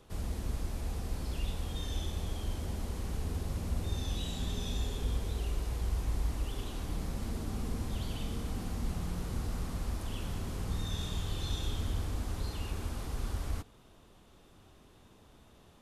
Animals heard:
Blue Jay, Red-eyed Vireo